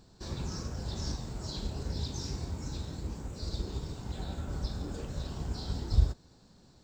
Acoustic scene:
residential area